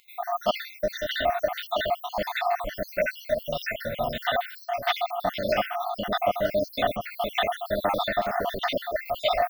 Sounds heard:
singing, human voice